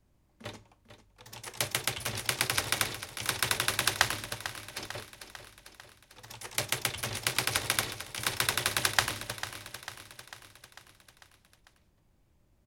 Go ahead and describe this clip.
Interaction with Olympia Carrera De Luxe electronic typewriter.
0'00" Boot-up sequence
0'10" Typing
0'33" Isolated CR/LF
0'35" A few isolated keystrokes
0'38" Some more typing
0'47" Correction tape operation
0'54" Line feeds
0'56" Form feed
1'09" On/off switch flip